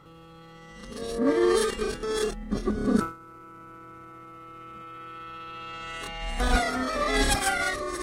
tk 11 mic scrape 3rvrslo
A heavily processed sound of a mic scraping on guitar strings.
electronic, guitar, music, processed